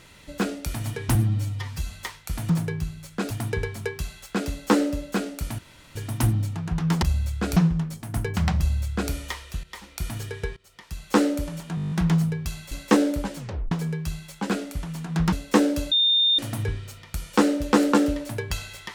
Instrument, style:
drum kit, latin